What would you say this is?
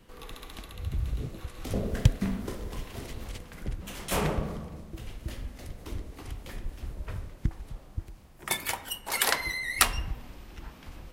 door fireproof stairwell squeaky faint walking stairs
In the stairwell at an independent senior living facility: opened heavy secure fire door (opens with bar, not knob), ran downstairs (echoes), hear door closing behind, open another door, walk on carpet, hear 2nd door close from behind. Walking sounds are faint.